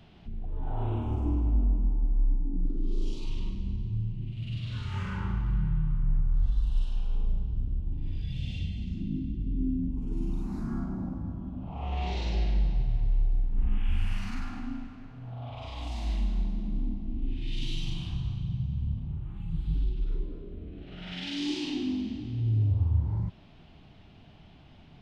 Sci-Fi Morph
This was one my various bass samples that I resampled in UVI Falcon. I used an interesting method where I had a very fast LFO just barely affecting the filter cutoff of a lowpass, and then I had a much slower LFO also on the cutoff moving it back and forth along with the tiny movements it was already doing. This created a really cool effect I had never made before, which seemed to go well with reverb and delay.